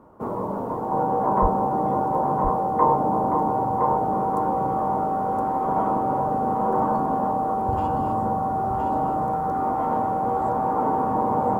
BB 0102 suspender 01
Contact mic recording of the Brooklyn Bridge in New York City, NY, USA. This is one of the first suspender cables accessible from the pedestrian walkway on the Brooklyn side. Most of the stimulus is automotive traffic. Recorded April 11, 2011 using a Sony PCM-D50 recorder with Schertler DYN-E-SET wired mic attached to the cable with putty.
contact, contact-microphone, field-recording, metal, microphone, Sony, wikiGong